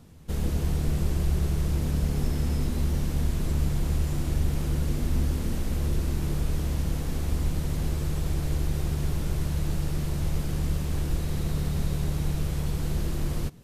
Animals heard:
Black-throated Green Warbler, Winter Wren